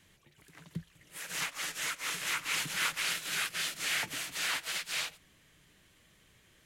Maton pesu laiturilla / Washing a rug with a brush on a wooden jetty on a lakeside, water dripping
Mattoa pestään harjalla puisella laiturilla järven rannalla, vesi valuu, kesä.
Paikka/Place: Suomi / Finland / Lohja, Retlahti
Aika/Date: 18.07.1985